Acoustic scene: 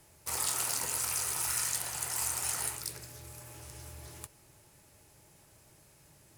restroom